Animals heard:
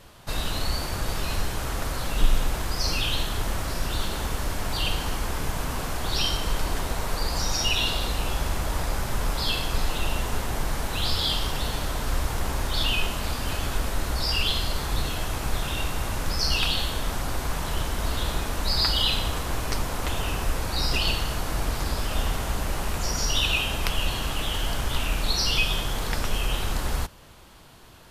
Eastern Wood pewee, Red-eyed Vireo, Scarlet Tanager